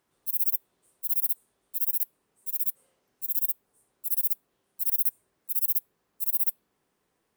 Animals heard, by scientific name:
Platycleis intermedia